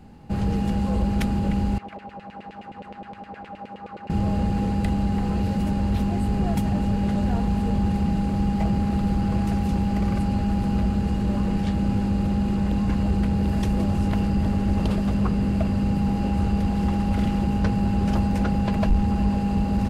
Glasgow safety demo 060716
06.07.2016: around 2:00 p.m. Airport in Glasgow - on the plane. General atmo/noise of the safty demo on the plane. Recorder - zoom h1, no processing.
field-recording, boarding, noise, plane, safty-demo, take-off, airplane, transportation